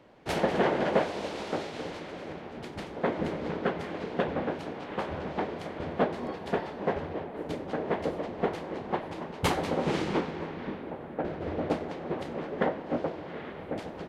New year celebrations fireworks
NEw year celebrations recording fireworks
explosions, celebration, year, war, people, distance